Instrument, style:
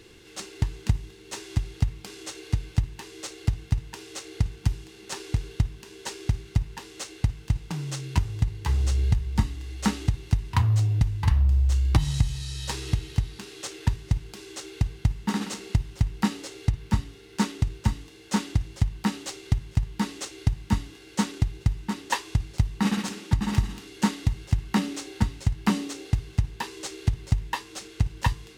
drum kit, latin